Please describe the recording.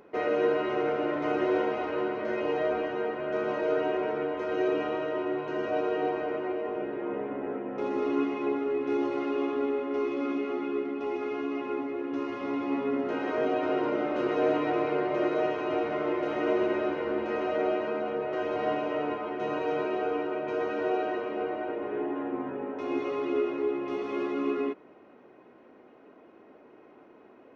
horror music for space film its like Alien by kris klavenes
did this on keyboard on ableton hope u like it :D
terror, dramatic, horror, film, scary, freaky